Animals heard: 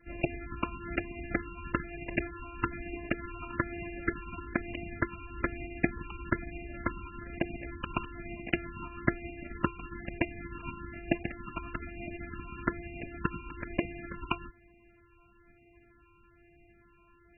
Canada Goose, Ovenbird